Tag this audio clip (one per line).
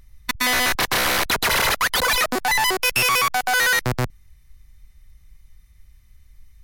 bytebeat
cell-phone
cellphone
phone
ring-tone
ringtone
sonnerie